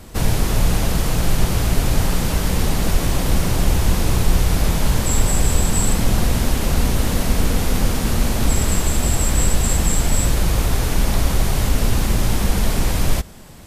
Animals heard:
Golden-crowned Kinglet